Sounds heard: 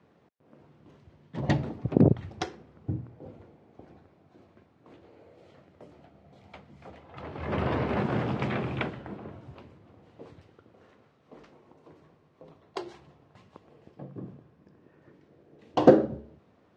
door open close, footsteps, light switch, wardrobe drawer open close